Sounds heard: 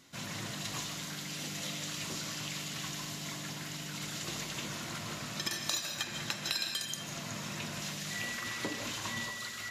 cutlery dishes, microwave, running water